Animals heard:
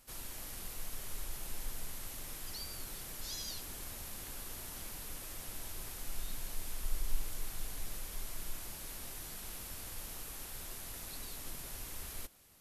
Hawaii Amakihi